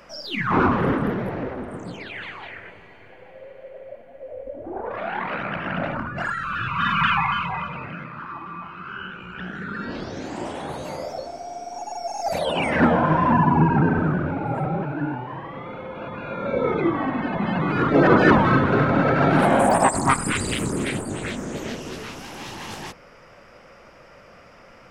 ESERBEZE Granular scape 42
16.This sample is part of the "ESERBEZE Granular scape pack 3" sample pack. 4 minutes of weird granular space ambiance. Space invaders.